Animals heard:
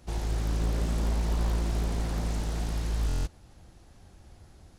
unidentified bird